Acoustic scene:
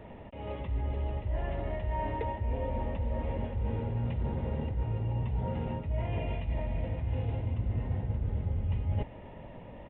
car